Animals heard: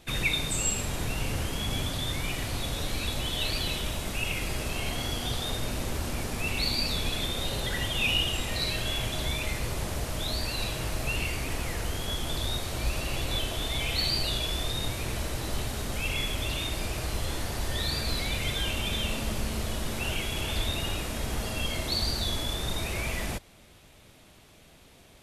Eastern Wood-Pewee, Great Crested Flycatcher, Veery